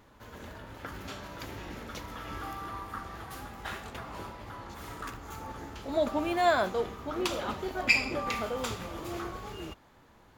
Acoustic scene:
crowded indoor